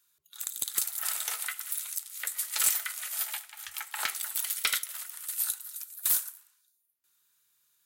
Jewelry moving sounds